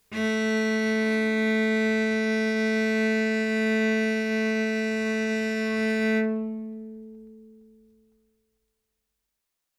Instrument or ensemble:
cello